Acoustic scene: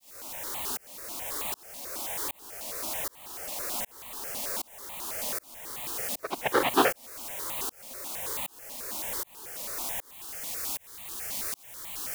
residential area